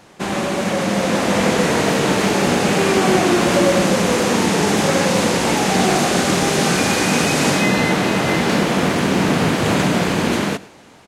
INT Madrid Train Station and Subway Train DAY: spanish speaking, train arrives, board inside train, leave train, platform amb, train leaves
This is an ambient sound effect traveling on the subway system in Madrid at 11:30am, September 2019. The recording is on the platform, then boards, and exits the train; the train then departs and there is a period of platform ambience.
Recorded with Shure MV88 in Mid-side, converted to stereo.